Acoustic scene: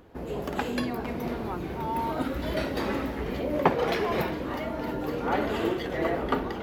crowded indoor